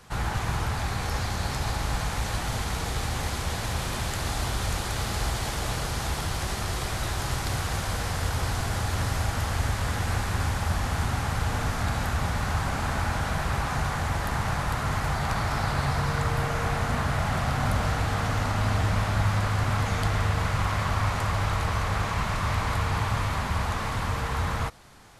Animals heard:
Common Yellowthroat